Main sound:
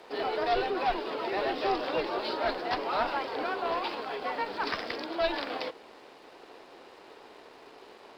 speech